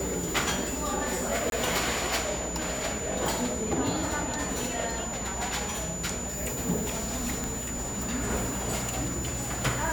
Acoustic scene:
restaurant